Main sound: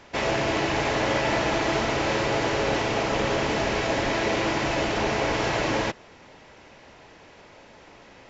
fan